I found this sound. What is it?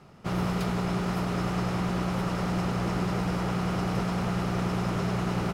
Garbage truck compacting garbage
Stop garbage truck and engine being used to compact the trash from the hopper. Recorded with Zoom H1.
Caminhão de lixo parado e motor sendo usado para compactar o lixo da caçamba. Gravado com Zoom H1.
container, engine, garbage, rubbish, trash, truck